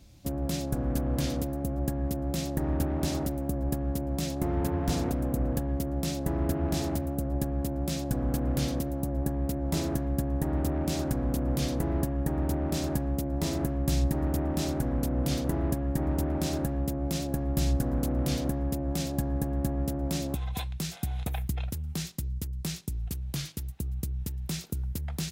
golden offspring
SUN, future, radio, sounds, space, star, wave